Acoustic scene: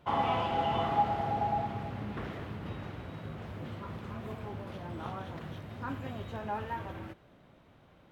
subway station